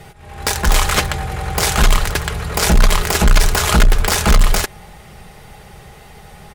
This is a sound described in the "Dr. Discord" scene of "The Phantom Tollbooth" by Norton Juster: "square wheeled steamroller ride over a street full of hard-boiled eggs". I needed it for a play so I created this sound.
Sounds I used to create it:
discord, doctor, dr, phantom, square, steamroller, tollbooth, wheeled